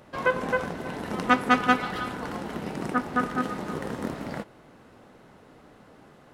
trompettiste dans la rue, Paris
Recorded in Paris, front of Musée Georges Pompidou. A street-musician playing trumpet.